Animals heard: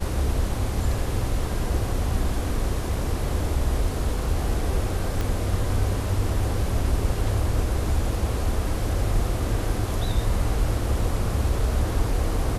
Eastern Wood-Pewee